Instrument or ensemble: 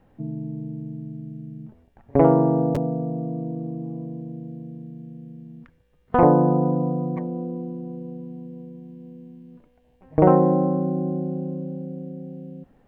electric guitar